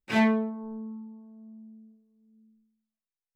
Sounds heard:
bowed string instrument, musical instrument, music